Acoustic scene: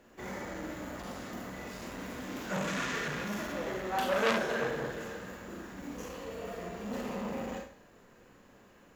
subway station